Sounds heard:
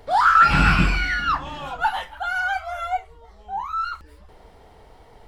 screaming, human voice